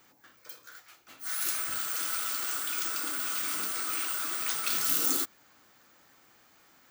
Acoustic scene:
restroom